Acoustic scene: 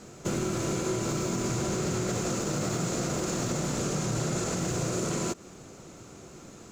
elevator